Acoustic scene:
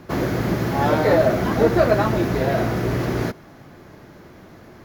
subway